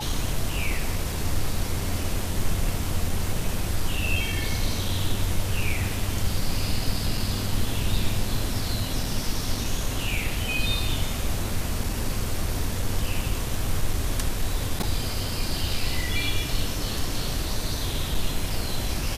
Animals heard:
Black-throated Blue Warbler, Ovenbird, Pine Warbler, Veery, Wood Thrush